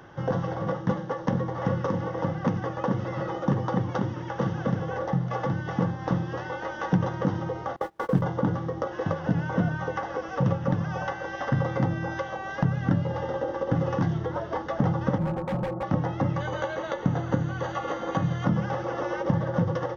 7 theyam dancer goes back to shrine
Fire dancer returns to the shrine courtyard to commune with the villagers